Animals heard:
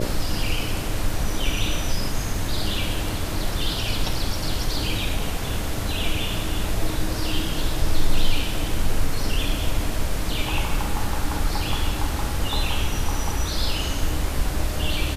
Black-throated Green Warbler, Ovenbird, Pine Warbler, Red-eyed Vireo, Yellow-bellied Sapsucker